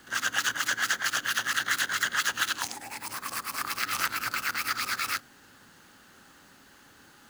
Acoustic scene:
restroom